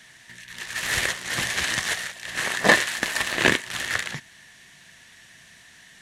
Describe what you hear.
plastic ruffling2
noise, ruffle, plastic